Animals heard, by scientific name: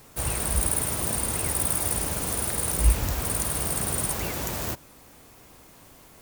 Tettigonia viridissima